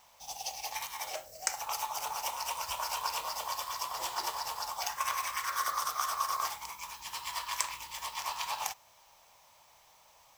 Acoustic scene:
restroom